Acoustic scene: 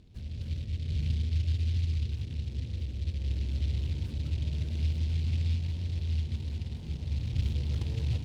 car